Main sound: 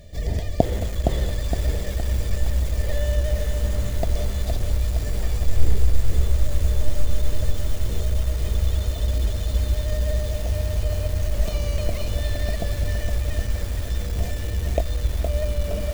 mosquito